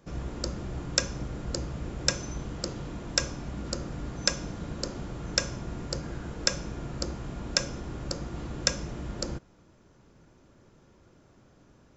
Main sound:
valve